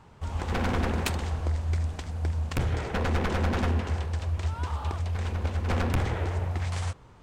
World War 1 Trench warfare battlefield sounds
attack, war